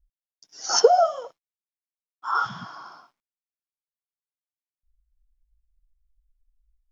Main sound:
sigh